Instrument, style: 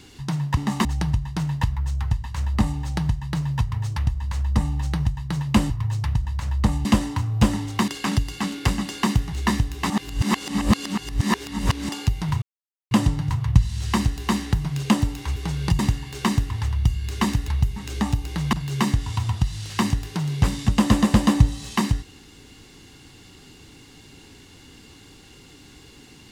drum kit, latin